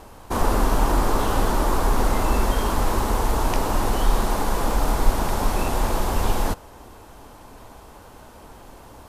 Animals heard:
Hermit Thrush, Red-eyed Vireo